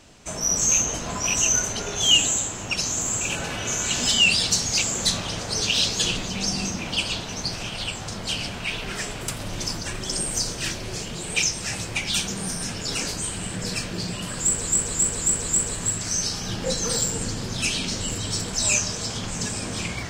Birds Chirping on a Tree 2
Recorded the birds chirping on the tree just outside my window, cleaned it as best as I could but still some city sounds (construction, planes etc.) is audible.
Bird, Birds, Chirping, City, Environmental, field-recording